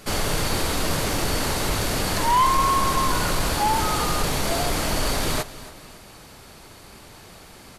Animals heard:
Common Potoo